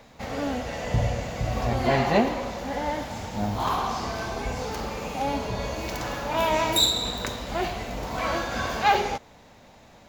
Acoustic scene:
crowded indoor